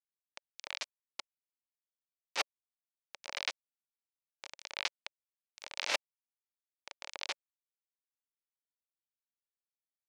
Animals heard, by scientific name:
Poecilimon gracilis